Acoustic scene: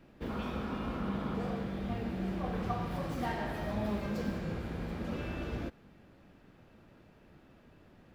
cafe